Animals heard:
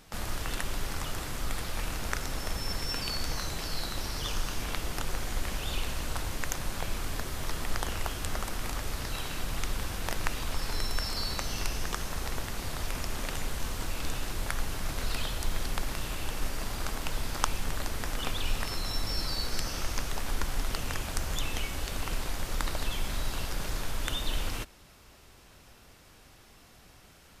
Black-throated Blue Warbler, Black-throated Green Warbler, Red-eyed Vireo